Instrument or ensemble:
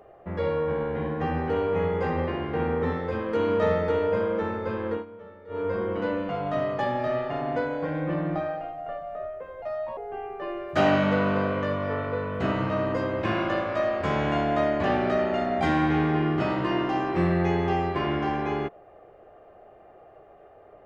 solo piano